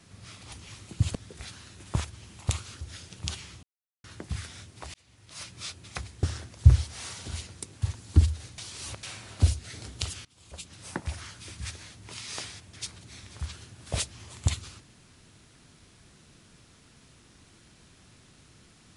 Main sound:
footsteps